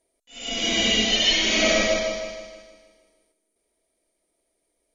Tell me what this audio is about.
Future Metal Motion
A Sci-Fi sound effect. Perfect for app games and film design.Sony PCM-M10 recorder, Sonar X1 software.
effect, free, future, futuristic, fx, metal, metallic, motion, move, noise, robot, robotic, science-fiction, scifi, sf, sfx, sound, sound-design, sounddesign